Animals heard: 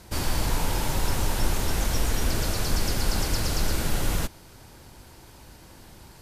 Nashville Warbler, Pine Warbler